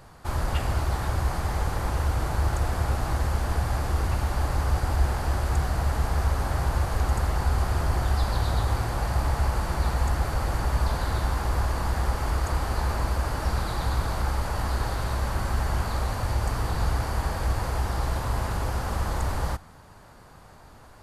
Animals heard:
American Goldfinch, Common Grackle